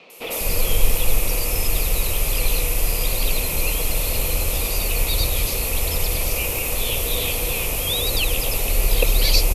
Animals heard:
Eurasian Skylark, Hawaii Amakihi